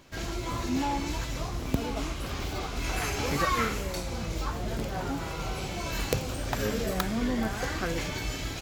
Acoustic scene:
restaurant